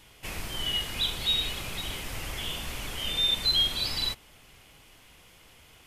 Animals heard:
American Robin, Hermit Thrush